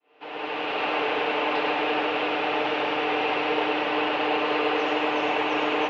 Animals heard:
Black-and-white Warbler, Dark-eyed Junco